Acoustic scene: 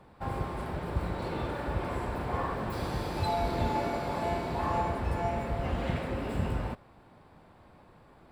subway station